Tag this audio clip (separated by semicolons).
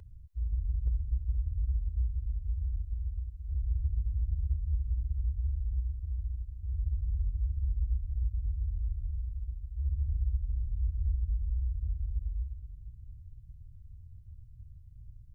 anxious; bass; breathe; creepy; drama; ghost; haunted; horror; phantom; scary; sinister; spooky; stress; tension; terrifying; terror; thrill